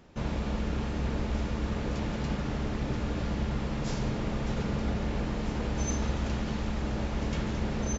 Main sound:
fan